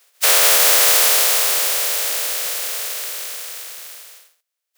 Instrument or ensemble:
harpsichord